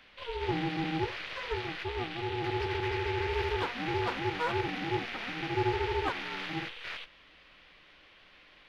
Radio Interference
Strange emissions at night
Interference, Noise, Radio, Voice